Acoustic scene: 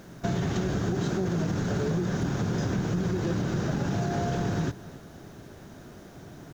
subway